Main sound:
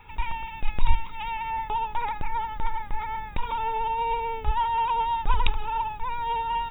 mosquito